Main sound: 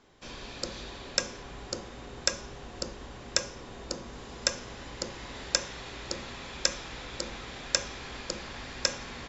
valve